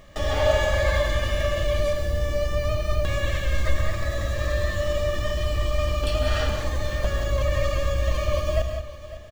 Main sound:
mosquito